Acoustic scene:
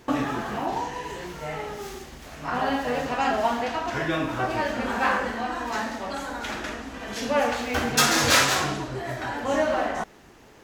crowded indoor